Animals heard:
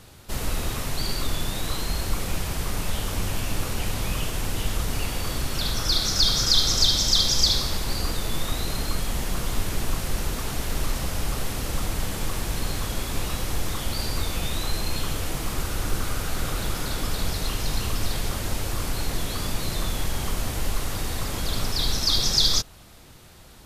American Crow, Black-throated Green Warbler, Eastern Wood pewee, Ovenbird, Scarlet Tanager